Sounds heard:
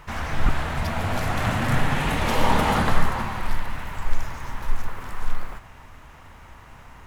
car passing by, car, motor vehicle (road), vehicle